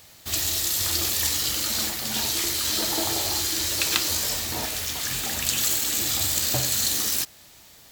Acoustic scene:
restroom